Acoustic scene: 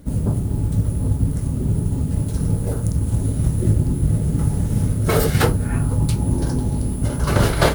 elevator